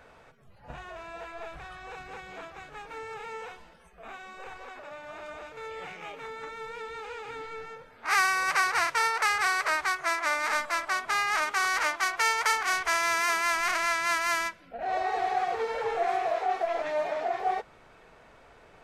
hunting horn players team registered at a hunting horn contest in Montgivray (France)
france, horn, hunting, traditions